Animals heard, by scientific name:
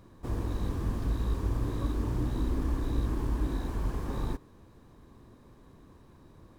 Eumodicogryllus bordigalensis